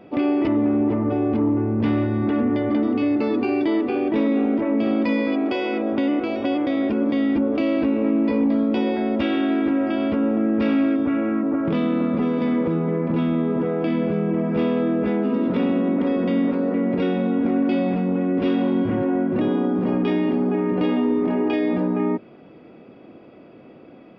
This is qiuet, ambience electroguitar melody, where i used open-chords in clean tone whith using delay (Electro-Harmonix memory toy) and reverberation (Electro-Harmonix holy grail plus) guitar pedals. Record in Cubase, through "presonus inspire 1394". Melodic.
Ambience, ambient, Chords, delay, echo, effect, electric-guitar, experimental, guitar, melodic, music, qiuet, song, sound